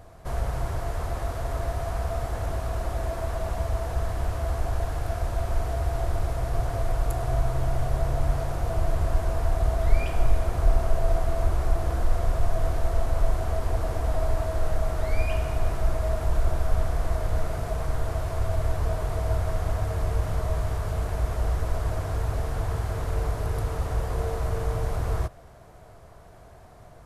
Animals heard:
Great Crested Flycatcher